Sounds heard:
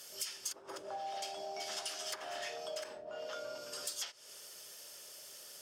cutlery dishes, phone ringing